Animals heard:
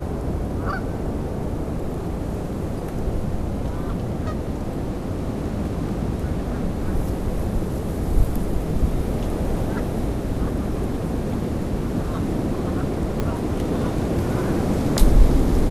Canada Goose